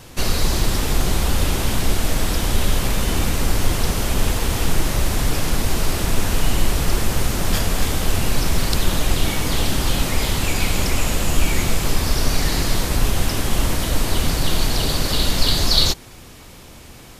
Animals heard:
Black-and-white Warbler, Chestnut-sided Warbler, Mourning Warbler, Ovenbird, Red-eyed Vireo, Rose-breasted Grosbeak